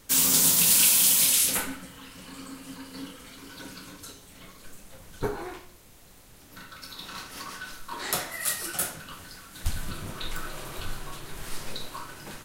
washing up scissors 01
Walking to the other side of small hard surface room, switching on tap and washing scissors in a metal sink under the slow running water. Turns of tap and returns.
Recorded with H4N Zoom.
Hairdresser, salon, scissors, washing